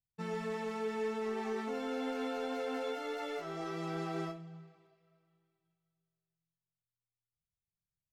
HH140 Strings
A String Pad from a recent track; at 140BPM.